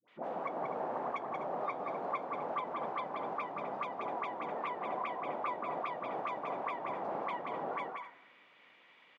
Single Coot calling, wind noise in background. MKH60 + MKH30 into SD Mixpre-3, decoded to mid-side stero with free Voxengo plugin. Recorded near Centro de Visitantes Jose Antonio Valverde (Doñana National Park, Spain)